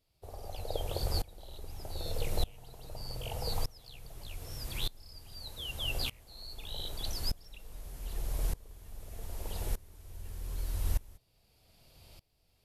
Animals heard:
Eurasian Skylark, Hawaii Amakihi, House Finch